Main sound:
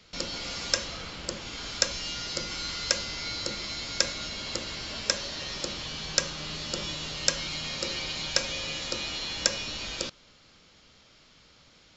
valve